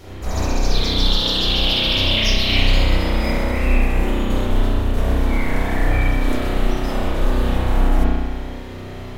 birds are singing 016
Singing birds in the spring forest.
birds, birdsong, forest, nature, singing, spring